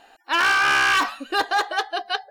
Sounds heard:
laughter, human voice